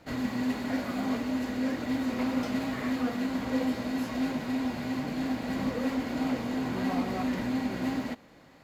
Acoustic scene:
cafe